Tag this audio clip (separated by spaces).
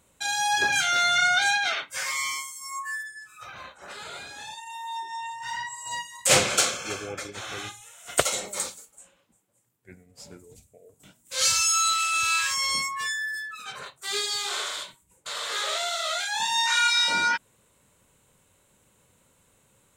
Opening Closing Close Gate Creepy Squeak Garage Door Creaking Open Horror Squeaking Metal Creak